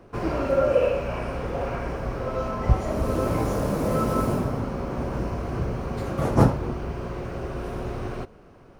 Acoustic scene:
subway